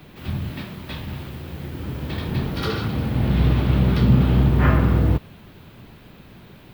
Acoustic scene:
elevator